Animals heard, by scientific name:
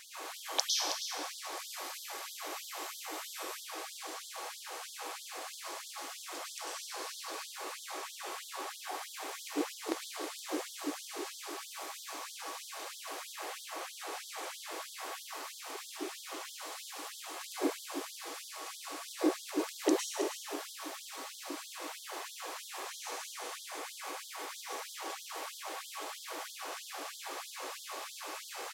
Tettigettalna josei